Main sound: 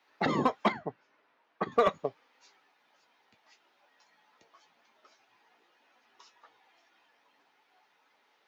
cough